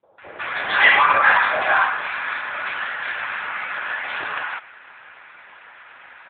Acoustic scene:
subway